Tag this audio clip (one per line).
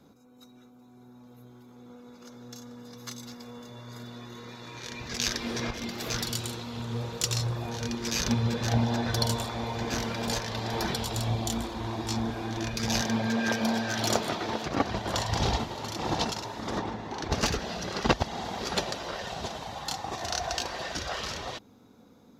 Contact-mic
Freight
Piezo
Rail
Sound-design
Train